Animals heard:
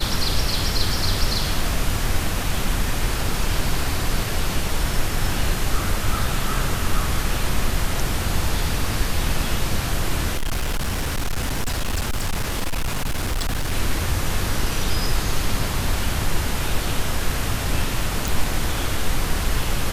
American Crow, Black-throated Green Warbler, Ovenbird